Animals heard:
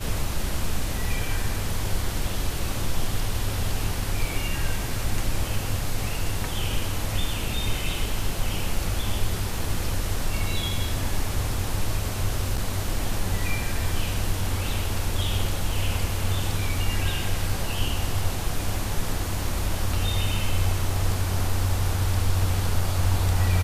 Scarlet Tanager, Wood Thrush